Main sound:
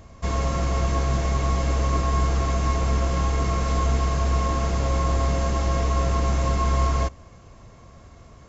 fan